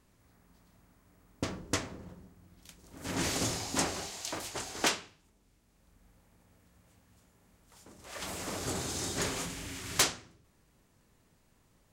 Opening and closing paper sliding door 01
Opening and closing paper sliding door.
door, japanese, paper, sliding